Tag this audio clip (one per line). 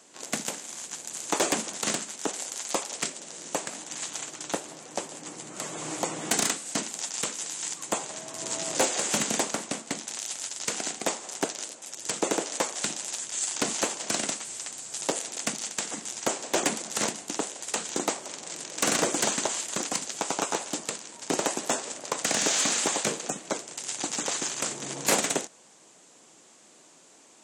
aerial-repeaters
explosions
shells
whizzlers